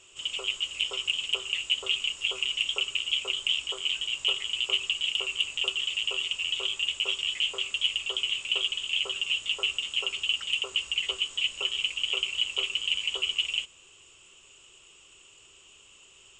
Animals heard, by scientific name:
Boana faber, Sphaenorhynchus surdus